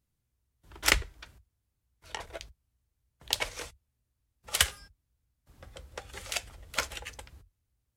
Polaroid Foley
3 shots and some foley here - i plugged a cassette in, took out and made some random sounds. Enjoy.
camera, shutter, photography, polaroid